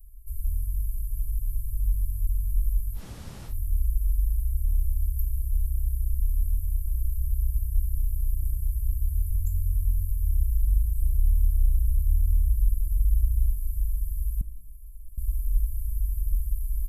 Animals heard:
White-tipped Dove